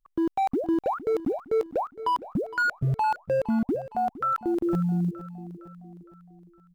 Retro Sci Fi Computer
"beep beep boop boop" - the sounds of an advanced computer, in the spirit of an old retro sci fi movie. Created in Audacity with the raw 'Generate Tones' and 'Chirps' functions.